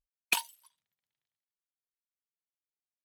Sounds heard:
shatter, glass